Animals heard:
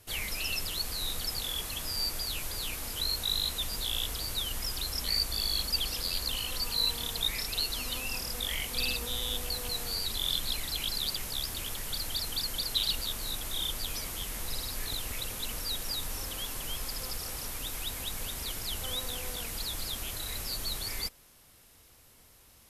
Eurasian Skylark, Hawaii Amakihi